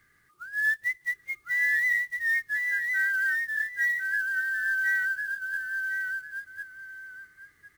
A man is Whistling, Whistle